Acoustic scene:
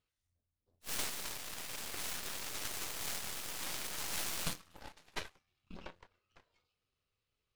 restroom